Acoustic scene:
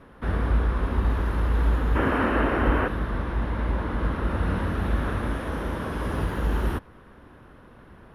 street